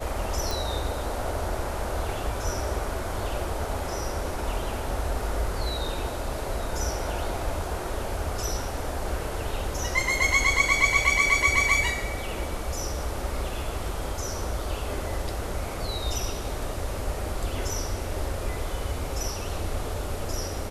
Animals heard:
Eastern Kingbird, Pileated Woodpecker, Red-eyed Vireo, Red-winged Blackbird